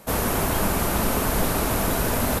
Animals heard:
unidentified bird